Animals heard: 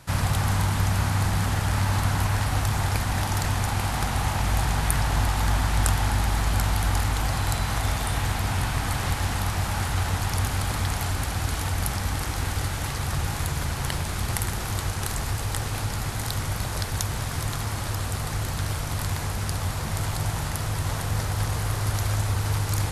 Black-capped Chickadee